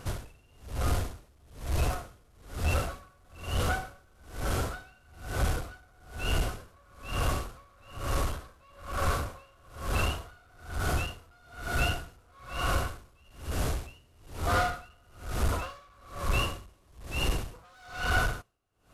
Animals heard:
Canada Goose